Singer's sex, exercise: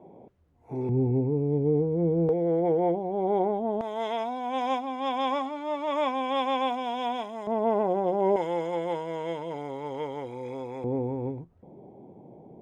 male, scales